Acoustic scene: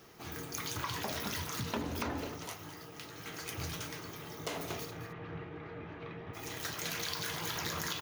restroom